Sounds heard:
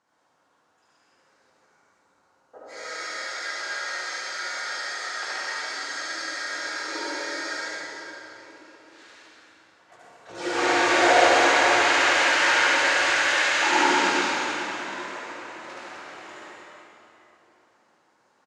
running water, toilet flushing